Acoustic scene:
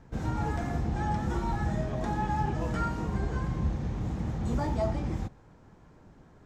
subway